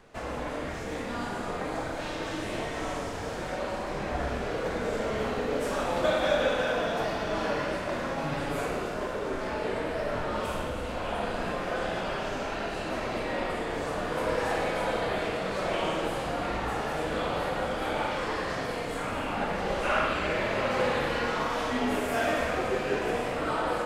Restaurant ambience
This was recorded with an H6 Zoom recorder at a bar called 28 degrees thirst and thought it would work well for a restaurant, bar or any similar public setting for background noise.
atmosphere, ambience, atmospheres, general-noise, background, field-recording, soundscape, public, OWI, roomtones, ambiance, people, roomtone, ambient